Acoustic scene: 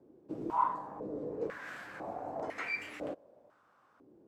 elevator